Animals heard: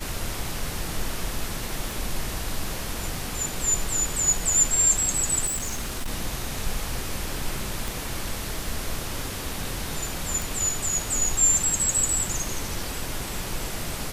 Golden-crowned Kinglet